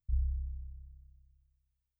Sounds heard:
piano, keyboard (musical), musical instrument, music